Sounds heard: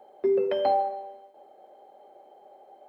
ringtone, telephone, alarm